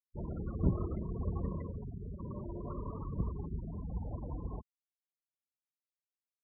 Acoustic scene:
residential area